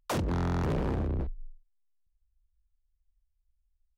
Hardstyke Kick 19
Hardcore, distorted-kick, Hardcore-Kick, distrotion, Hardstyle-Kick, Rawstyle-Kick, bassdrum, Hardstyle, layered-kick, Rawstyle, Kick